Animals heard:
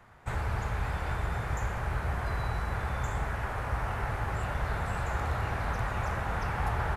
Northern Cardinal